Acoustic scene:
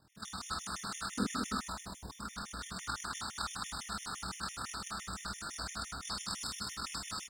restroom